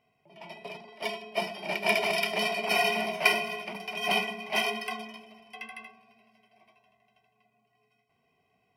drumbrush rattle 1
Sounds created with a drum-brush recorded with a contact microphone.
brush, close, contact, drum, effect, fx, metal, microphone, sfx, sound